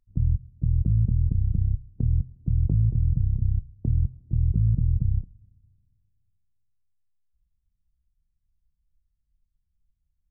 Spy Action Scene
Action, Fight, Sneak